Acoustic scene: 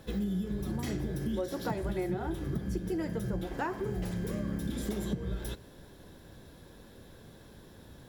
restaurant